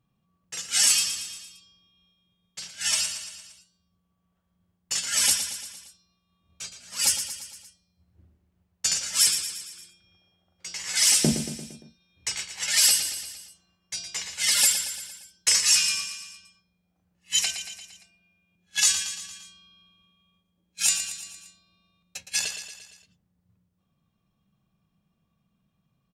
Sound of drawing sword